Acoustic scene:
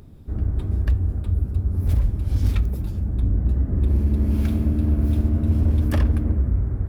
car